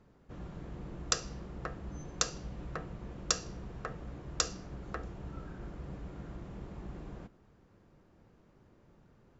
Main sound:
valve